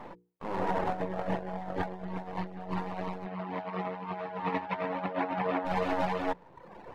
For creating this sound I used:
Handmade didgeridoo of pvc tubes
Sound picked by microphone AKJ-XMK03
Effects used in post:
In Guitar Rig 4:
1. Tube compressor
2. AC Box amp